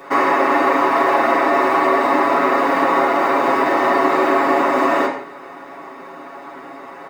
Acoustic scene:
street